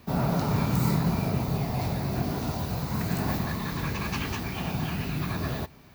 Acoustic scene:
park